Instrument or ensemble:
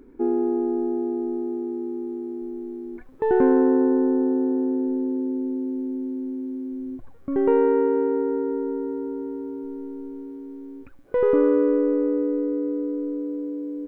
electric guitar